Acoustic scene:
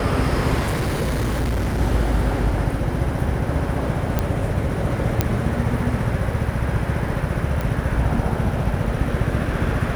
street